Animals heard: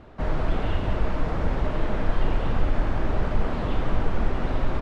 Red-eyed Vireo